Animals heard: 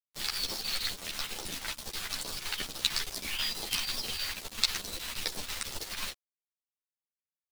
Apapane, Iiwi